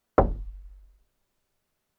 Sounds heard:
knock, wood, percussion, musical instrument, music, door, domestic sounds and home sounds